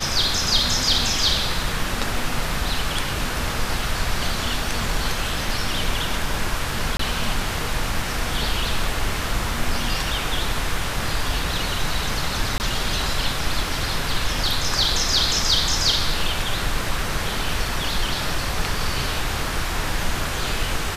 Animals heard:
Ovenbird, Red-eyed Vireo